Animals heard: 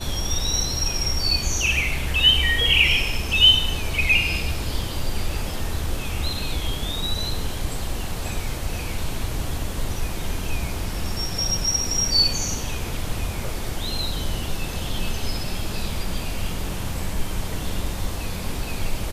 American Robin, Black-throated Green Warbler, Eastern Wood pewee, Tufted Titmouse, Winter Wren